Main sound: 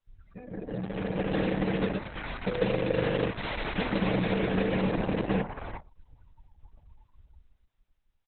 slide rail